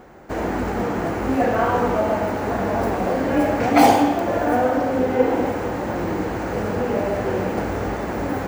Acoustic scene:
subway station